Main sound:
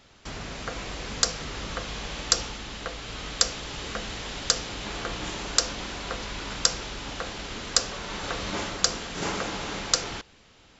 valve